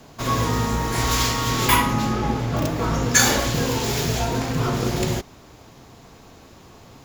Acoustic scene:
cafe